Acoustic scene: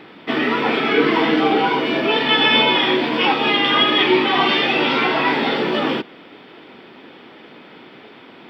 park